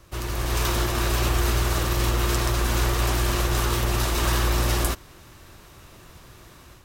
Rain Hitting Metal
Rain hitting he metal storage thing in the backyard.
rain, rainfall, raining, weather